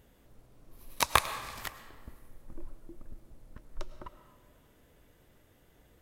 Sound of someone biting into an apple.